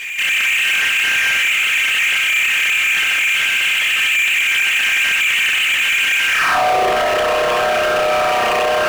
Portable Compressor
A stereo field-recording of a portable 12V compressor pumping air into a tire. Rode NT4 > FEL battery pre-amp > Zoom H2 line in.